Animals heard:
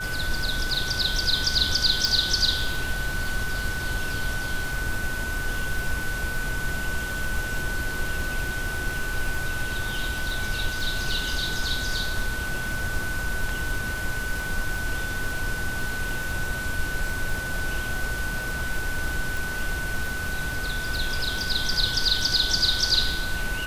Ovenbird, Red-eyed Vireo, Scarlet Tanager